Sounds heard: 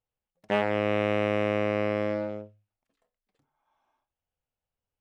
wind instrument and woodwind instrument, musical instrument, music